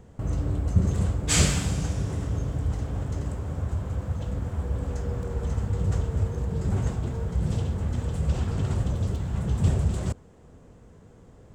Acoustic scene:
bus